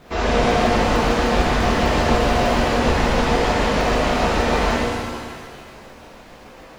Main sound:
fan